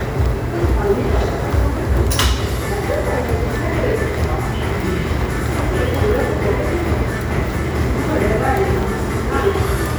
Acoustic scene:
crowded indoor